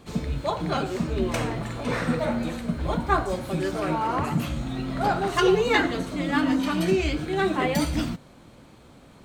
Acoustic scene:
crowded indoor